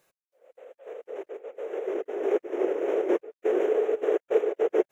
Fragmented Wind Sound
Wind sound mixed with Reaper effects. The effect is that of a fragmented sound.
Wind, Fragmented, Mixing, Noise